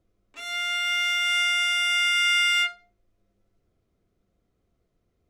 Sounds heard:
bowed string instrument, musical instrument, music